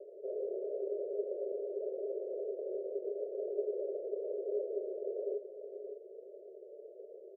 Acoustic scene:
car